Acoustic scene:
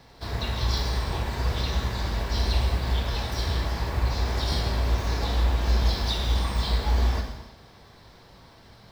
park